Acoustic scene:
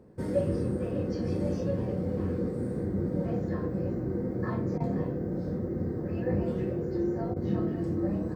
subway